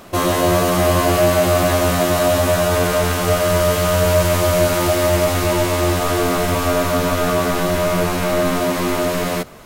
Image Sonification 003
Imagen de 500x300px realizada en Adobe Photoshop CS2, exportada a formato RAW y posteriormente abierta en Audacity donde se han aplicado varios efectos.
audification, effect, experimental, image, reverb, sonification